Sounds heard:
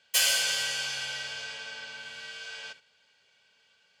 hi-hat, cymbal, percussion, musical instrument, music